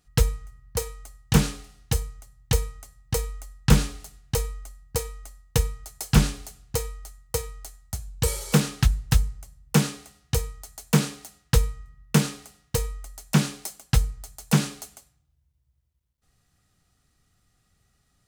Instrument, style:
drum kit, rock